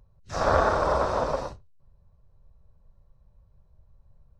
A large Monster voice created using layers at different pitches, and formant variation.
beast, beasts, creature, creatures, creepy, growl, growls, horror, monster, noises, processed, scary